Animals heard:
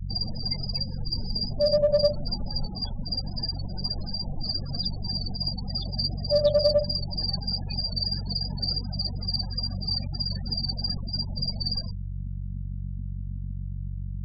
Tropical Boubou